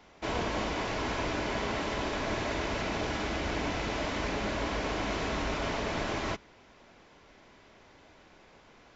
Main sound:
fan